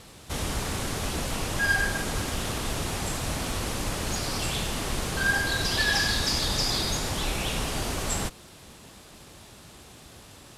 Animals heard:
Blue Jay, Ovenbird, Red-eyed Vireo